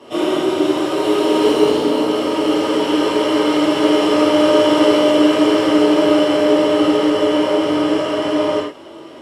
Just some examples of processed breaths from pack "whispers, breath, wind". This is a compilation of granular timestretched versions of the breath-samples.